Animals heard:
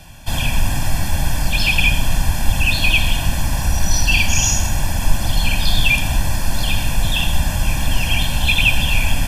Black-throated Green Warbler, Red-eyed Vireo